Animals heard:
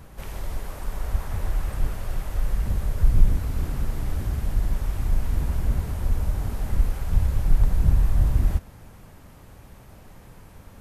White-crowned Sparrow